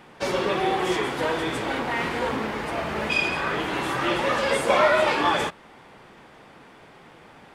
London Underground- Wembley Park station concourse
Concourse of an above-ground tube station. General conversation ambience, ticket machines and ticket gates being operated. Recorded 18th Feb 2015 with 4th-gen iPod touch. Edited with Audacity.